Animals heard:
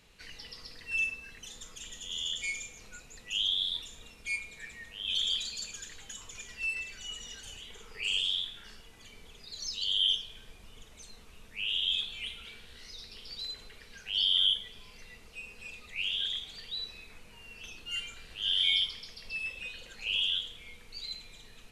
Apapane, Warbling White-eye